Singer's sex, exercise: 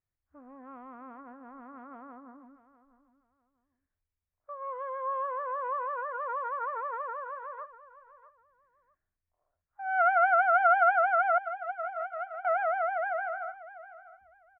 female, long tones